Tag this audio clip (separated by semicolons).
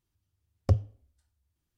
board; dart; hit